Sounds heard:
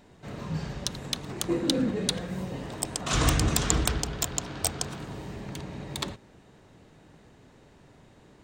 keyboard typing